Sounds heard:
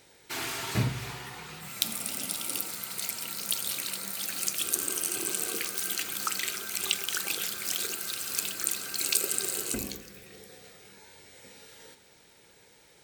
running water, toilet flushing